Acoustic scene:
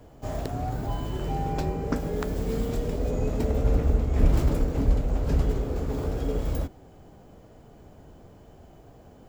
bus